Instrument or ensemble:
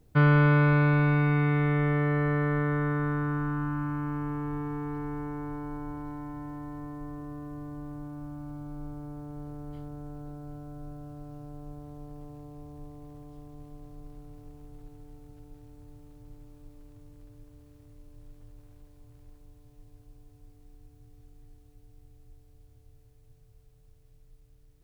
grand piano